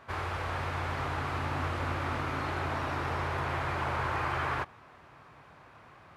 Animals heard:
Eastern Towhee